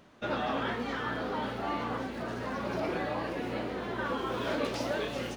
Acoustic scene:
crowded indoor